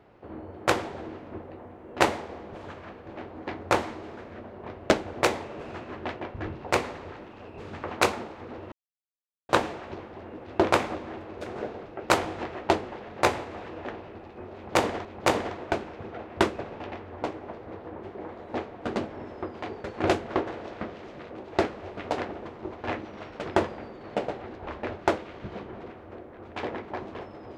New Year's Eve Fireworks 2013/2014
This soundscape was recorded at 00:04 on wednesday the first january 2014 at Lüneburg (Lower Saxony, Germany). There are strong reflections due to the urban recording position, especially the brick houses nearby. The weather conditions were as follows:
Temperature: about 4°C
Wind speed: about 3.3 m/s
Relative humidity: about 75%
Amount of precipitation: about 0.25 l/m^2
It was recorded with Zoom H6 and it's XY microphone and Sound Forge Pro was used for slight editing (No manipulation of the sound material like compression etc).
noise, cracker, ambiance, banger, bunger, atmosphere, boom, field-recording, lueneburg, new-years-eve, firecrackers, atmos, ambience, rocket, ambient, soundscape, germany, explosion, 2013, explosive, firework, rockets, fireworks, bang, new-year, noise-maker, firecracker